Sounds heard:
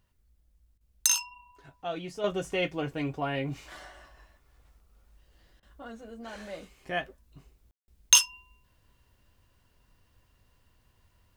chink and clink, glass